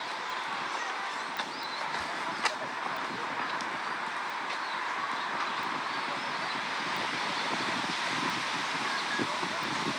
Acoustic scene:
park